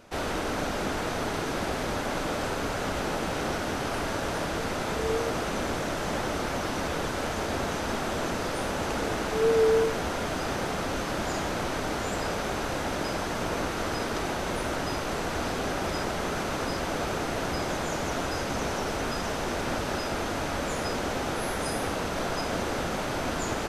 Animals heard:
White-tipped Dove